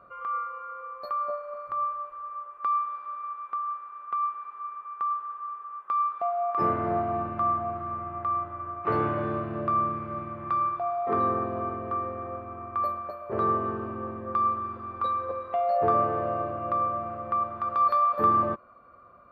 Ambient music created in Ableton.
ambient, background, chill, creepy, futurism, futuristic, intro, leading, melody, ost, out, piano, sad, sadness, silent, soundtrack, synth